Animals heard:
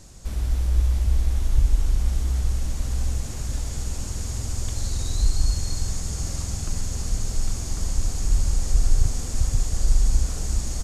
Eastern Wood-Pewee